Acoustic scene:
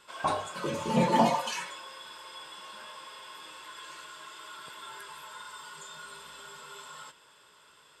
restroom